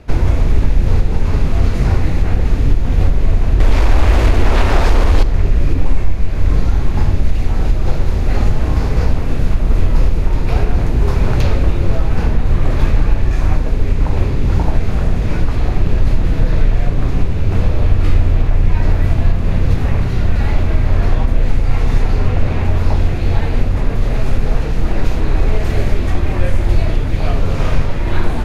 Busy food court during office hours at a crowded mall. Stereo binaural.